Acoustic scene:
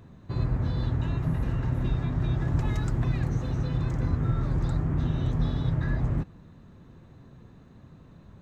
car